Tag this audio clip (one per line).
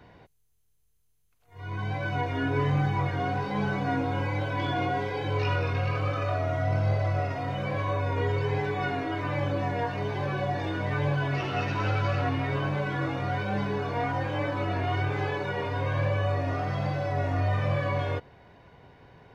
alarm
imaginary
scifi
siren
synthetic